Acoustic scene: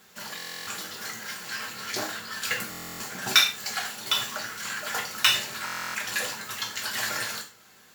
kitchen